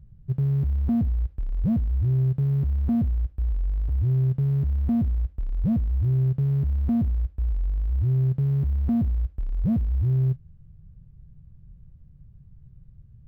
These loops are all with scorpiofunker bass synthesiser and they work well together. They are each 8 bars in length, 120bpm. Some sound a bit retro, almost like a game and some are fat and dirty!
These loops are used in another pack called "thepact" accompanied by a piano, but i thought it would be more useful to people if they wanted the bass only.